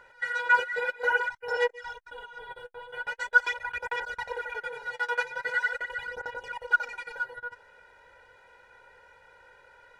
Questionable noise made like a Frankenstein monster on koala sampler.
You’re welcome.
If this becomes useful, please do tell, with links I’d like to hear your stuff.